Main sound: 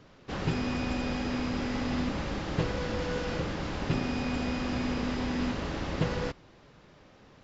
slide rail